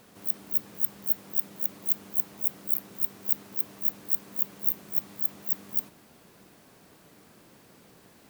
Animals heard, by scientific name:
Metrioptera saussuriana